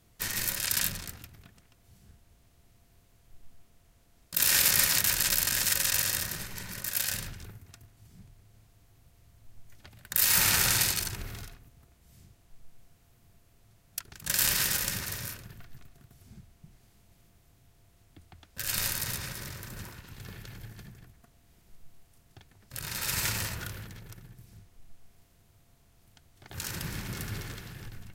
FP Burial In Wooden Coffin
Recording of earth shoveled onto "coffin" from the perspective of the occupant. Made with a home-made binaural microphone attached to a wig head, a box, a plastic tub and corn.
binaural, burial, horror